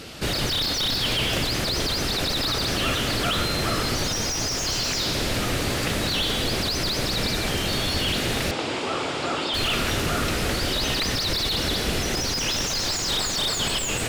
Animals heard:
American Crow, Black-and-white Warbler, Chestnut-sided Warbler, Hermit Thrush, Mourning Warbler, Red-eyed Vireo, Yellow-rumped Warbler